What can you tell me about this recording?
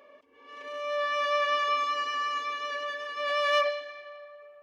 Single note swell harmonic
This is a harmonic on the fiddle getting louder
acoustic, harmonic, note, riser, single, swell, violin